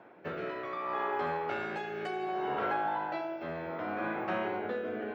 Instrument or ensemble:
solo piano